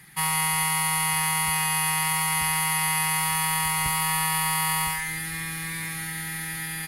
Small electronic motor
electronics, motor, servo